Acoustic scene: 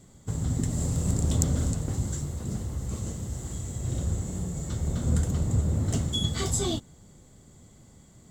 bus